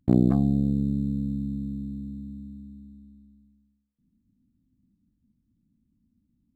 First octave note.
bass, electric, multisample